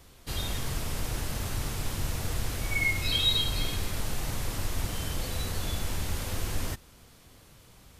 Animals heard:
Hermit Thrush